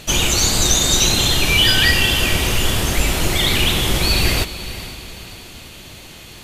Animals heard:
Black-and-white Warbler, Blackburnian Warbler, Eastern Wood pewee, Red-eyed Vireo, Rose-breasted Grosbeak, Veery, Wood Thrush